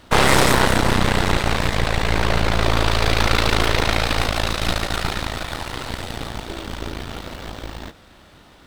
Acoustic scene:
residential area